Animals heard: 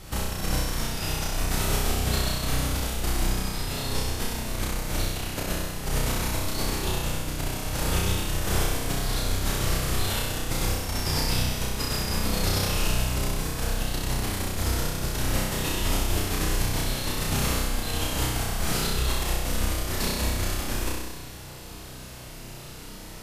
Black-throated Green Warbler, Red-eyed Vireo